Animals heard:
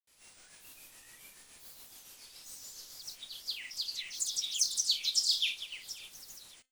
Black-capped Chickadee, Chestnut-sided Warbler, Ovenbird, Tufted Titmouse